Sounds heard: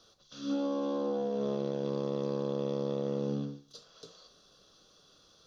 wind instrument and woodwind instrument, musical instrument, music